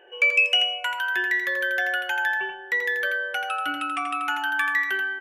Music Box Playing Pachelbel Canon in D
antique, box, classical, historical, instrumental, mechanism, melancholy, music, musicbox, old